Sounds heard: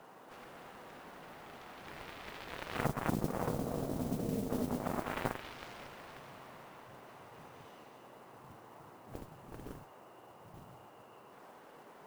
traffic noise and roadway noise, bus, motor vehicle (road), vehicle